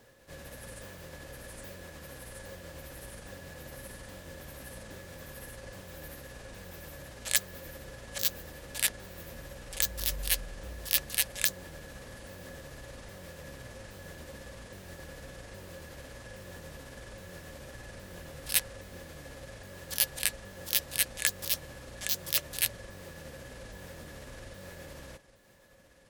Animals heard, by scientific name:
Tessellana lagrecai